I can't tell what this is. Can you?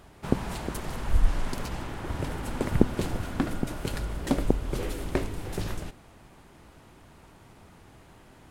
Walking into Chambers Street Station as a Train Arrives (NYC Subway)
Walking into Chambers Street Station as a train arrives (possibly a 3-train). NYC Subway.
*If an MTA announcement is included in this recording, rights to use the announcement portion of this audio may need to be obtained from the MTA and clearance from the individual making the announcement.
mta, new-york, station